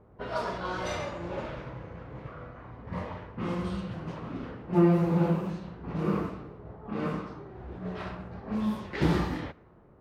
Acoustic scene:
cafe